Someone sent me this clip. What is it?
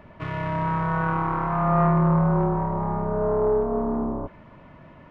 Tension Pad 1 - 48-24-mono
Tension Pad 1 Texture
Texture, Scary, Tension